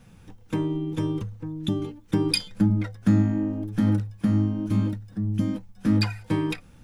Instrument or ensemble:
acoustic guitar